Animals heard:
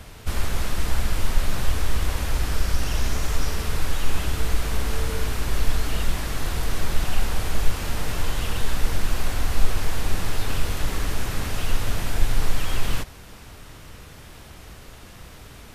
Northern Parula, Ovenbird, Red-eyed Vireo